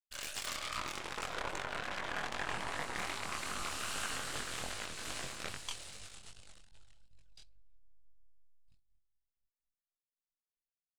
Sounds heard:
liquid